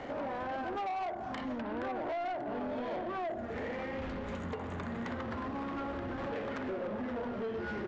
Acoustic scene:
restaurant